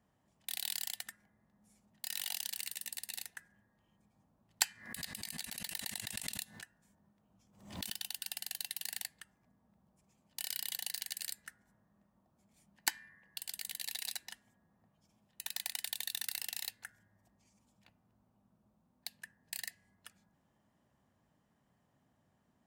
Close rewind of metronome and a music box
Willner metronome and a noname music box winding with different speeds.
Stopping the music box mid play.
Gear: Rode NT-2A - Roland Quad-capture. The sound is raw and has not been modified.
Saba Kapanadze.
Antique, Mechanical, box, hand-operated, mechanical-instrument, mechanism, music-box, musical-box, musicbox, toy, wind-up